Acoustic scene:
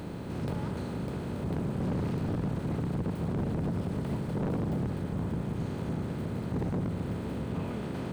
park